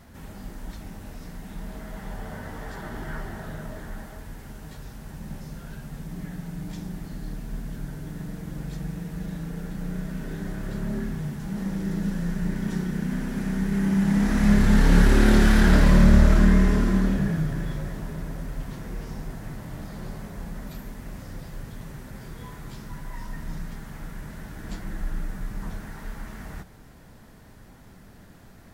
Room Ambience
Ambience, Bedroom, Indoors, Room